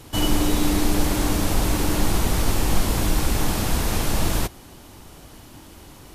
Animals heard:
Hermit Thrush